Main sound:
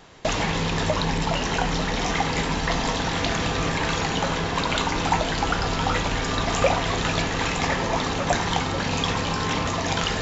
pump